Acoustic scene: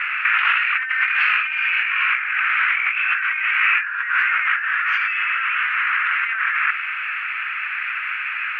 subway station